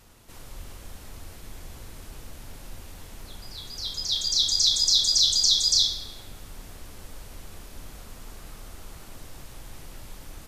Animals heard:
Ovenbird